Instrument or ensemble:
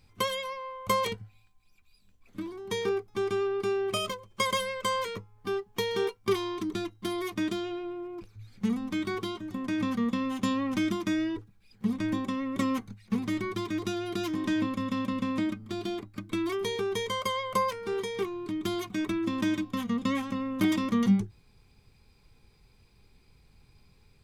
acoustic guitar